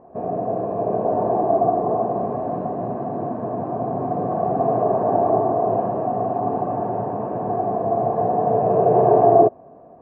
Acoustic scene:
street